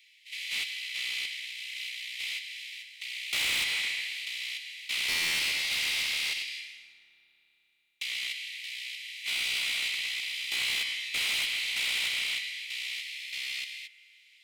ambient 0001 1-Audio-Bunt 6
breakcore, bunt, NoizDumpster, synthesized, square-wave, tracker, drill, glitch, lesson, synth-percussion, harsh, ambient, lo-fi, digital, loop, VST, DNB, noise, space, electronic, rekombinacje